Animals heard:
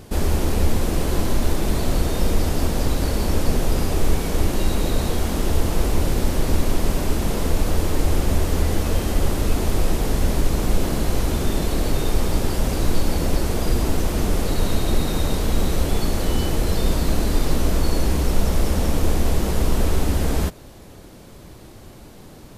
Hermit Thrush, Winter Wren